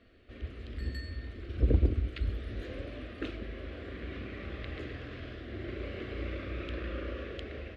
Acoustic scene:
residential area